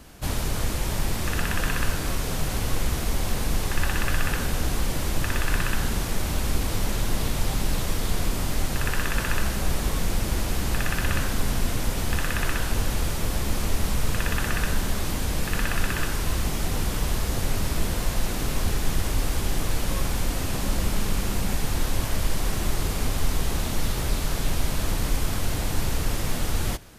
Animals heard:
Downy Woodpecker